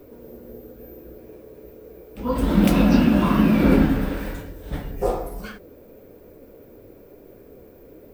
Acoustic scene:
elevator